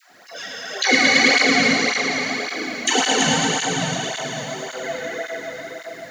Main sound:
cough